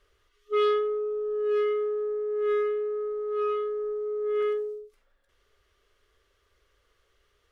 Clarinet - Gsharp4 - bad-dynamics-tremolo
Part of the Good-sounds dataset of monophonic instrumental sounds.
instrument::clarinet
note::Gsharp
octave::4
midi note::56
good-sounds-id::828
Intentionally played as an example of bad-dynamics-tremolo